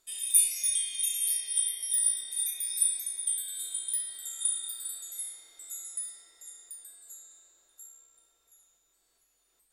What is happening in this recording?
Set of windchimes similar to a belltree
recorded using Zoom H4n